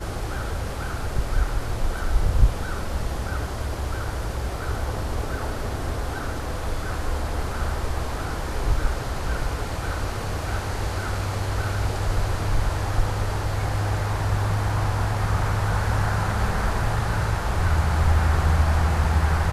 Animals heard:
American Crow